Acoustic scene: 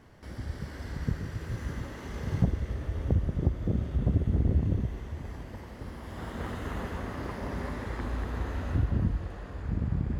street